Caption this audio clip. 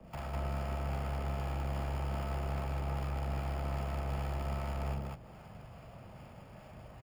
225 engine mono norm
boat, engine, sl-and-opensim-formatted